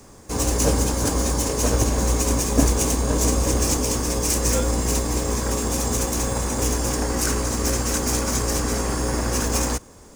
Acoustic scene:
kitchen